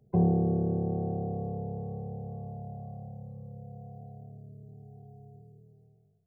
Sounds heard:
piano, keyboard (musical), musical instrument, music